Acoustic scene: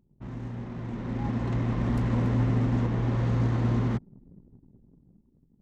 subway